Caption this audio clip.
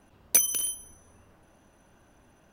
Metal nail falling: The sound of a single long metal nail being dropped and impacting a hard ground, impact sounds. This sound was recorded with a ZOOM H6 recorder and a RODE NTG-2 Shotgun mic. No post-processing was added to the sound. This sound was recorded by someone dropping one long metal nail onto a hard ground on a quiet, sunny day, while being recorded by a shotgun mic.